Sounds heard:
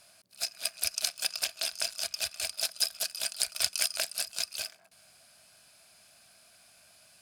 rattle, glass